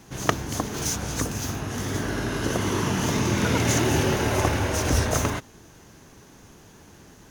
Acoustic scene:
residential area